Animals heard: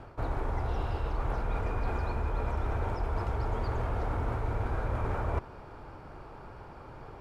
American Goldfinch, Red-winged Blackbird